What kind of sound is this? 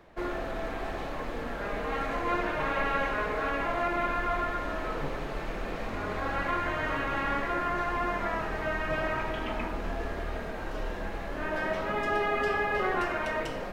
trumpete being played by a musician at mexicos city downtown
musico en la calle del centro de la ciudad de mexico tocando trompeta,
general-noise, ambiance, ambient, atmosphere, soundscape, traffic, ambience, field-recording, cars, city, mexico, noise, people, street